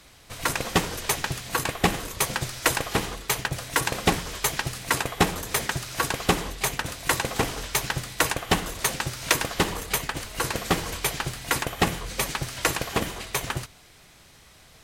Pinning Machine 02
Automatic Pinning Machine installing small steel pins into steel strip at saw factory. Recorded with Edirol R44 recorder and Rode NT4 microphone.